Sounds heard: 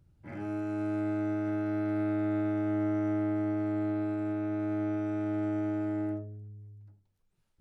bowed string instrument, musical instrument, music